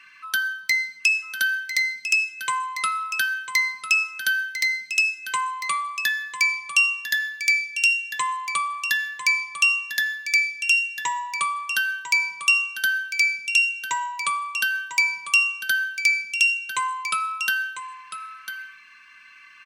Music Box Playing Berceuse - Brahms
instrumental, sound-museum, melancholy, metallic, wind-up, classical, melancholic, music-box, box, mechanical-instrument, jingle, hand-operated, antique, historical, mechanical, mechanism, music, musical, musicbox, musical-box, old